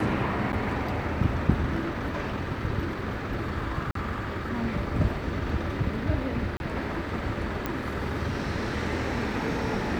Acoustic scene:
street